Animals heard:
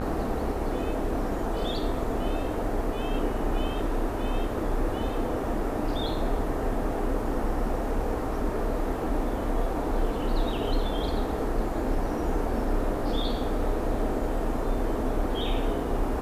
Blue-headed Vireo, Brown Creeper, Common Yellowthroat, Purple Finch, Red-breasted Nuthatch